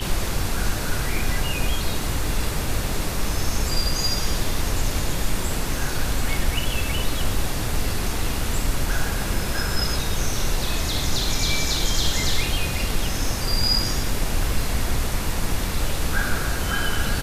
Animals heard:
American Crow, Black-capped Chickadee, Black-throated Green Warbler, Hermit Thrush, Ovenbird, Swainson's Thrush